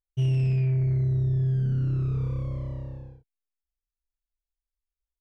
Acid Bass: 110 BPM C2 note, not your typical saw/square basslines. High sweeping filters in parallel with LFO routed to certin parts sampled in Ableton using massive, compression using PSP Compressor2 and PSP Warmer. Random presets, and very little other effects used, mostly so this sample can be re-sampled. 110 BPM so it can be pitched up which is usually better then having to pitch samples down.
processed, resonance, noise, acid, 909, techno, synth, club, electronic, trance, sub, dance, dub-step, electro, hardcore, sound, 110, glitch-hop, bpm, 808, house, porn-core, effect, bass, glitch, synthesizer, rave, bounce